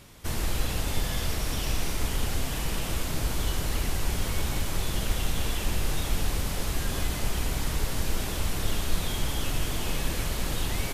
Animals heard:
Black-throated Blue Warbler, Veery